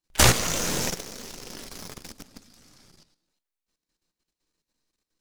Balloon-Deflate-03
Balloon deflating. Recorded with Zoom H4